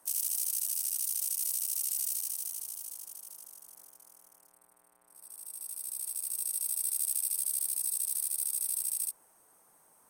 A cicada's stridulation was modeled digitally using a variant of granular/pulsar synthesis known as glisson synthesis.
bioacoustic, bioacoustics, cicada, communication, glisson, glisson-synthesis, granular, granular-synthesis, insect, pulsar, pulsar-synthesis, stridulation, synthesis